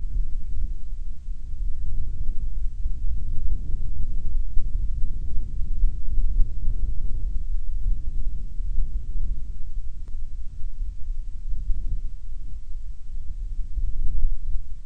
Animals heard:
Band-rumped Storm-Petrel